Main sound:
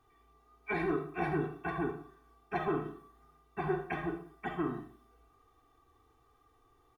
cough